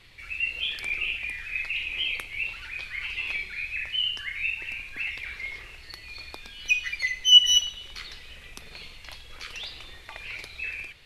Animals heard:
Iiwi, Red-billed Leiothrix